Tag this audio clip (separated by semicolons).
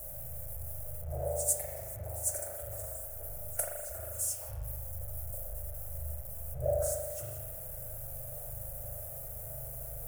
monster; creature; space; weird; gabber; clicking; bug; Insectoid